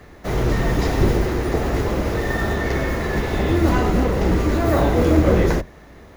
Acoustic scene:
crowded indoor